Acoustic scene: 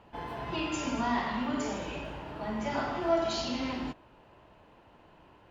subway station